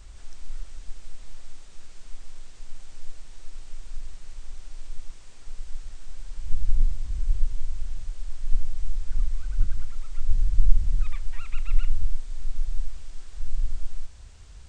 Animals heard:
Band-rumped Storm-Petrel